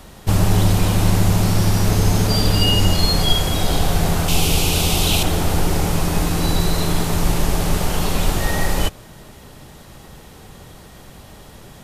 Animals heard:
Black-throated Green Warbler, Hermit Thrush, Red-eyed Vireo